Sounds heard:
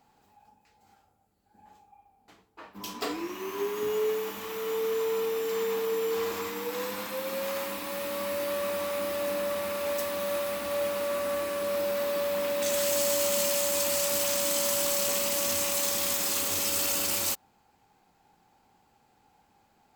footsteps, running water, vacuum cleaner